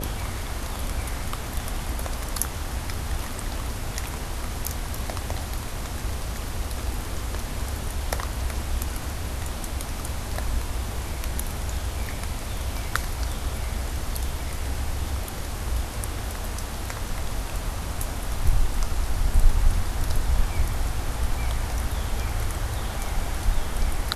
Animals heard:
Northern Cardinal